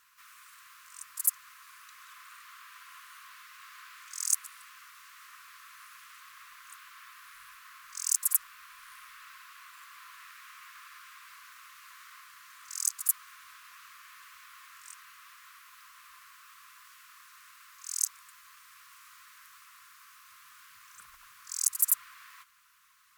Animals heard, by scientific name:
Lluciapomaresius stalii